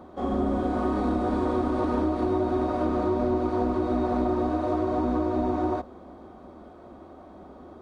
Choir Background Music
Genre: Choir
Trying the Jon Meyer Choir Library.
music, guitar, synth, relax, meditation, choir, background